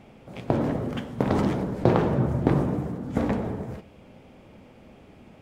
FOLEY Footsteps Metal 002
More walking on metal stairs in a reverberant concrete stairwell. Slower than the first one, with more variety of movement.
Recorded with: Sanken CS-1e, Fostex FR2Le